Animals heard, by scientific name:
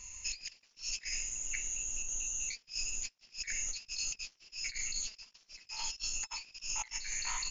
Dendropsophus minutus, Dendropsophus nanus, Pithecopus azureus, Scinax fuscovarius